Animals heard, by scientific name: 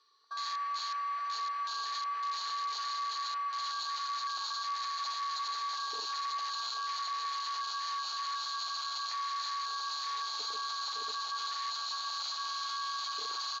Boana lundii